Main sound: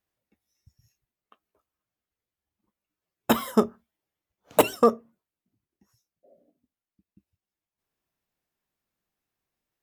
cough